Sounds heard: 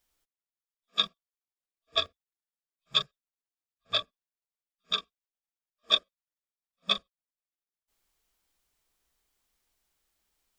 clock, mechanisms